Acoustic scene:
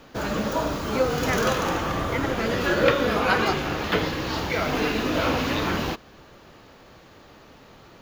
crowded indoor